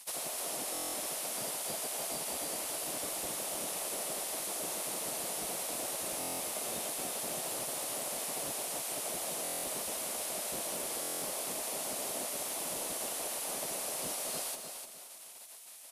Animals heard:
Hermit Thrush, Magnolia Warbler, White-throated Sparrow